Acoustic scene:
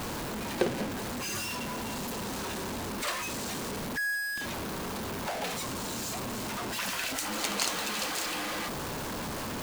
kitchen